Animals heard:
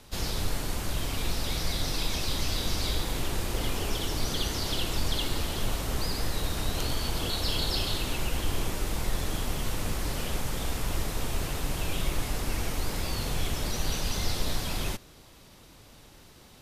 Chestnut-sided Warbler, Eastern Wood pewee, Mourning Warbler, Ovenbird, Red-eyed Vireo